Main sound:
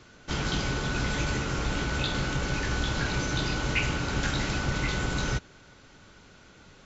pump